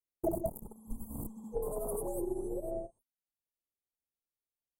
bad telecommunications like sounds.. overloads, chaos, crashes, puting.. the same method used for my "FutuRetroComputing" pack : a few selfmade vsti patches, highly processed with lots of virtual digital gear (transverb, heizenbox, robobear, cyclotron ...) producing some "clash" between analog and digital sounds(part of a pack of 12 samples)
analog, bleep, cartoon, commnication, computer, computing, data, digital, effect, film, funny, future, fx, info, lab, movie, oldschool, retro, sci-fi, scoring, signal, soundeffect, soundesign, soundtrack, space, spaceship, synth, synthesizer, tlc, vintage